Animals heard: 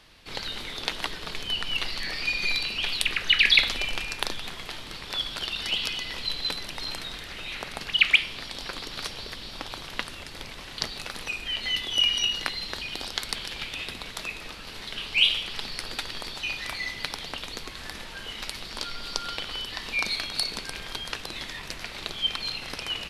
Apapane, Hawaii Amakihi, Iiwi, Omao